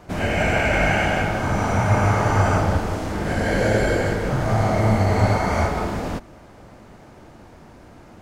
Killer Breathing 1
Breath, Breathing, Horror